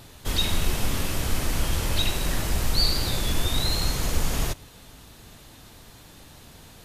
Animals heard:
American Robin, Eastern Wood pewee